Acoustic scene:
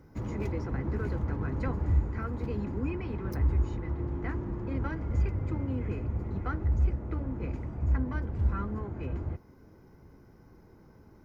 car